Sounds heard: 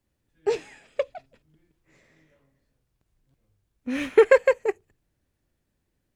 laughter, human voice